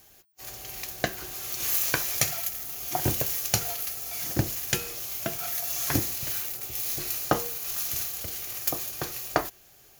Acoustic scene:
kitchen